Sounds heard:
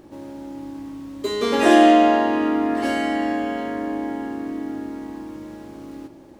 harp, musical instrument, music